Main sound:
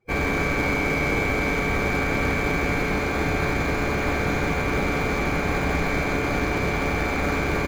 pump